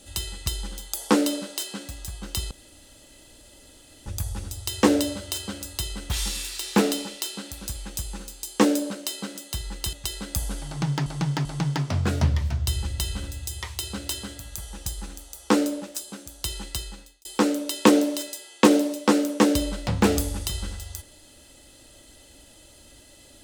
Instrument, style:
drum kit, afrocuban